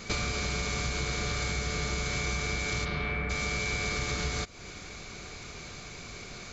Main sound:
pump